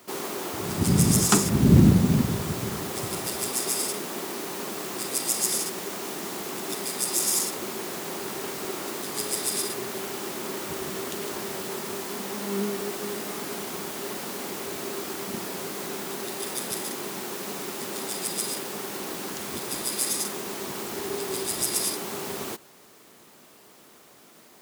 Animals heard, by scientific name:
Chorthippus dorsatus